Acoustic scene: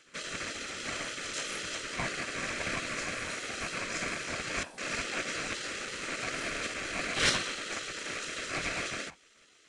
park